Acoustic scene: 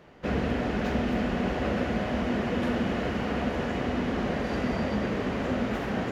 subway station